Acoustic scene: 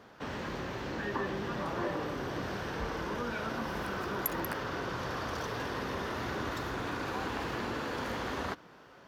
residential area